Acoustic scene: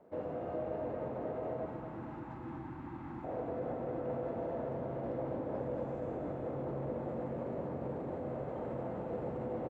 subway